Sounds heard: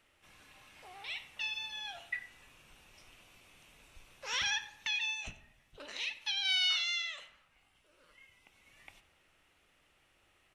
meow, cat, domestic animals and pets, animal